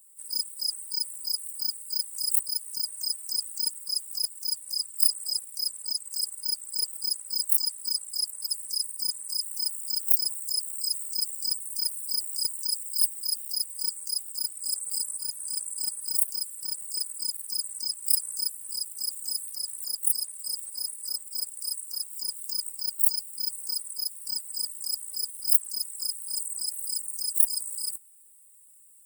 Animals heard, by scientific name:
Pholidoptera femorata